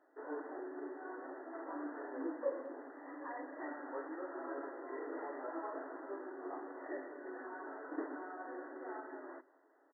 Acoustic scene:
cafe